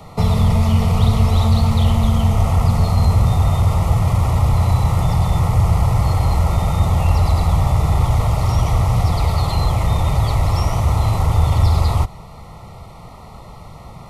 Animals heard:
American Goldfinch, Black-capped Chickadee, Purple Finch